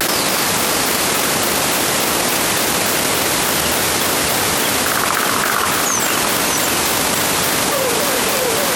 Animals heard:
Northern Flicker, Pacific-slope Flycatcher